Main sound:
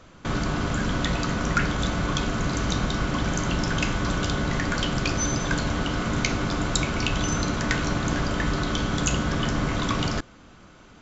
pump